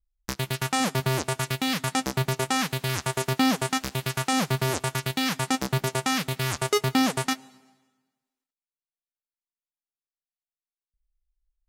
here we go low
hi end synth loop
synth, lead, loop, hard, trance